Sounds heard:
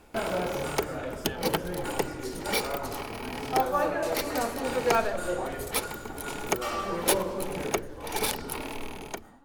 telephone, alarm